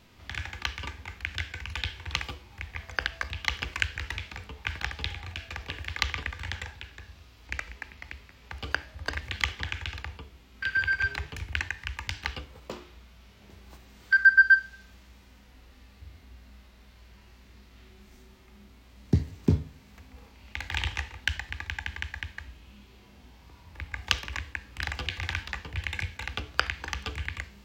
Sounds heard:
keyboard typing, phone ringing